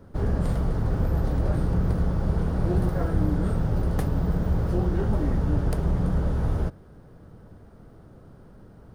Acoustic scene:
bus